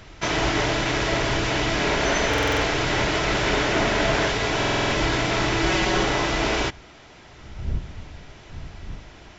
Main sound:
fan